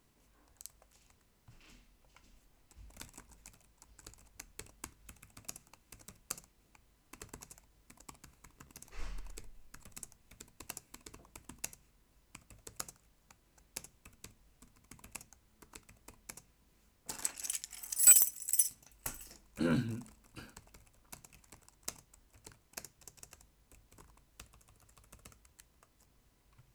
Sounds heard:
keyboard typing, keychain